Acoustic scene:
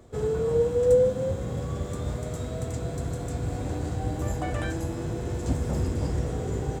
subway